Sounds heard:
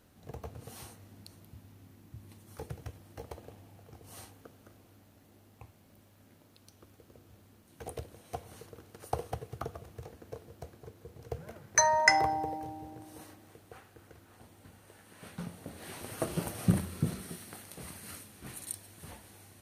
footsteps, keyboard typing, phone ringing